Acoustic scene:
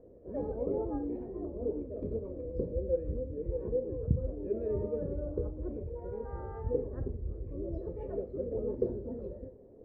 park